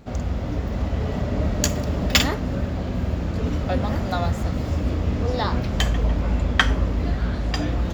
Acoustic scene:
restaurant